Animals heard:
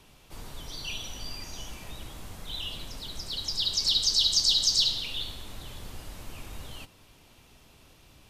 Black-throated Green Warbler, Ovenbird, Red-eyed Vireo, Scarlet Tanager, Veery, White-throated Sparrow